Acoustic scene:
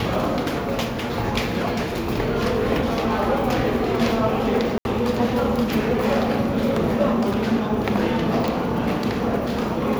subway station